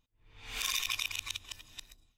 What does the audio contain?
swoosh/shutter
a kazoo dragged across a heater but reversed and sped up to sound like a swooshing shutter noise
crack, shutter, swoosh